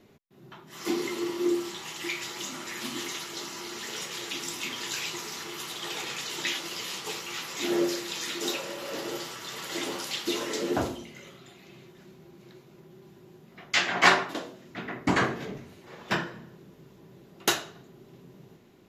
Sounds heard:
door open close, light switch, running water